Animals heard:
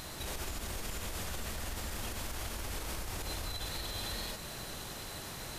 Black-throated Blue Warbler, Blackburnian Warbler, Eastern Wood pewee